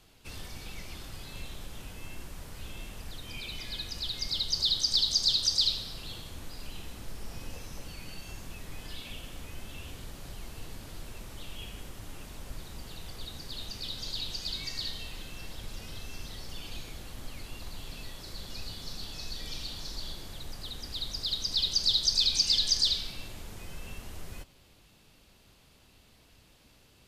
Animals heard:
American Robin, Black-throated Green Warbler, Ovenbird, Red-breasted Nuthatch, Wood Thrush